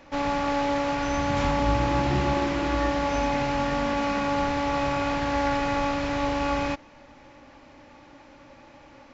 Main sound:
fan